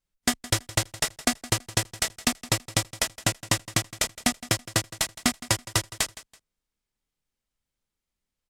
MusiTech MK-3001 rhythm pops
The electronic pops rhythm from a MusiTech MK-3001 keyboard. Recorded through a Roland M-120 line-mixer.